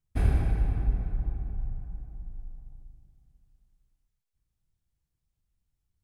Large sets of industrial lights turn on. Created by mixing sounds by FreqMan and some of my own sounds.